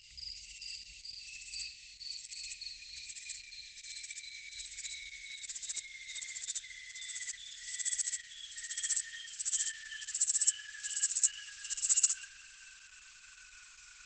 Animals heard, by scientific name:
Platycleis sabulosa